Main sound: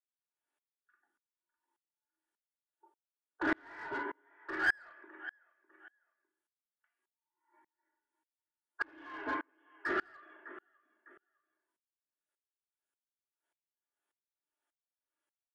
cough